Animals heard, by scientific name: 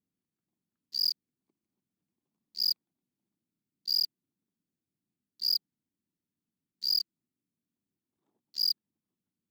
Gryllus assimilis